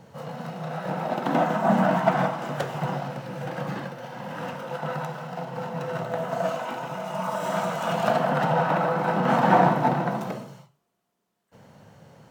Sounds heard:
wood